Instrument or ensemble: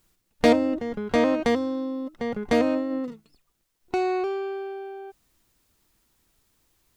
acoustic guitar